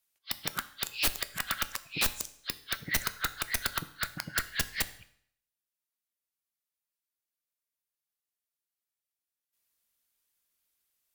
Beatboxer squirrel
audacity, beatboxer, by, made, squirrel